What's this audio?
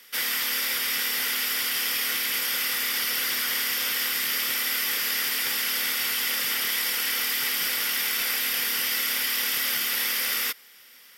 cassette voicerecorder play mechanical turning gringing buzz4
voicerecorder, turning, gringing, cassette, play, mechanical, buzz